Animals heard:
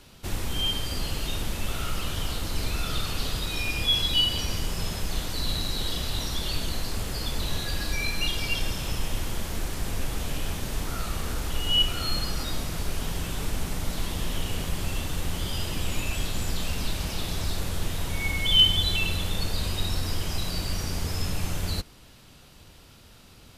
American Crow, Hermit Thrush, Ovenbird, Red-eyed Vireo, Scarlet Tanager, Winter Wren